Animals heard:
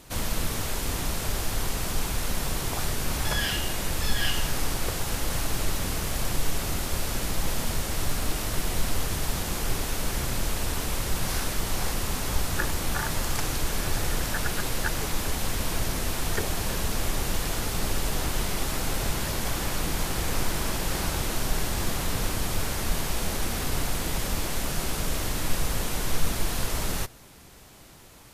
Yellow-bellied Sapsucker